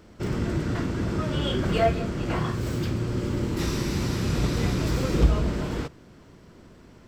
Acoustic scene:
subway